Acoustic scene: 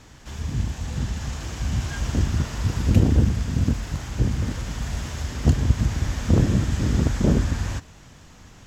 street